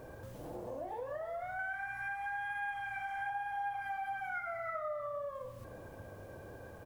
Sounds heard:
dog, domestic animals and pets, animal